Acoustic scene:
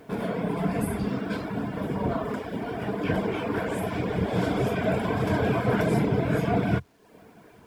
subway station